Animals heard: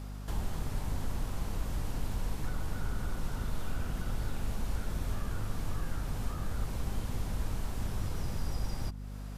American Crow, Purple Finch, Yellow-rumped Warbler